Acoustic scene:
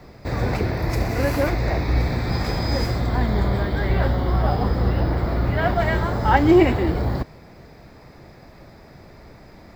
street